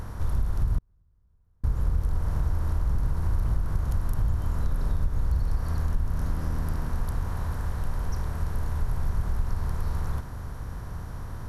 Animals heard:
Eastern Phoebe, Song Sparrow